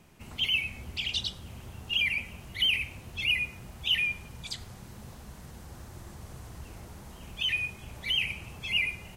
ROBIN SONG
These are two separate recordings with my Yamaha Pocketrak of a single robin and you can hear the other robin answering in the distance. Though I like to watch robins pull worms from the ground and love their song, they also have a bad habit of sitting on my truck mirrors and crapping on my truck doors.
Day, In, Late, Robin, Singing, Spring, Sunny, Tree